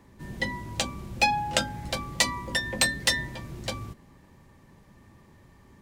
YVONNE scaryguitar
The creepy sound of a guitar.
classical, nylon, Plucked, strings